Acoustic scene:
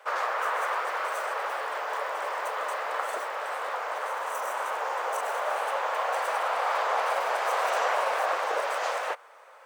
street